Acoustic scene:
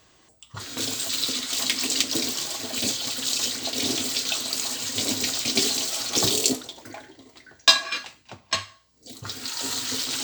kitchen